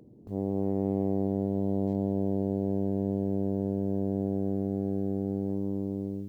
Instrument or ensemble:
french horn